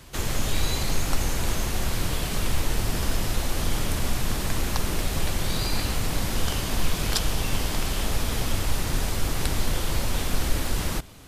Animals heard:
American Robin, Black-and-white Warbler, Hermit Thrush